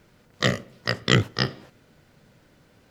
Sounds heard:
livestock and farm animals and working animals, animal